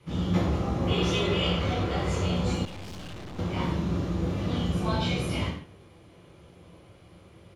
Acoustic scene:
subway